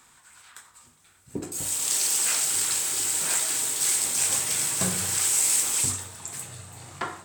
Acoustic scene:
restroom